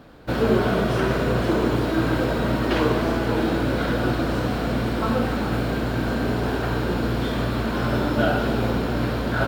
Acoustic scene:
subway station